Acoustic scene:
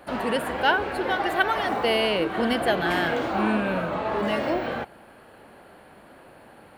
crowded indoor